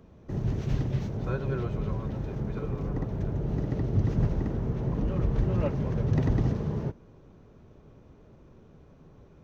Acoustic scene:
car